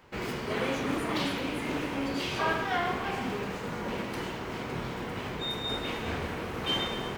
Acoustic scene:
subway station